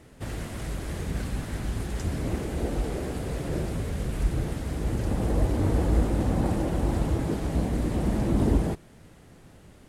Rain & Thunder
Rain and thunder with some added rumbles to make the thunder more powerful.
storm, weather, thunderstorm